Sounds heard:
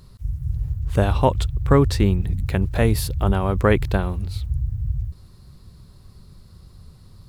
speech, human voice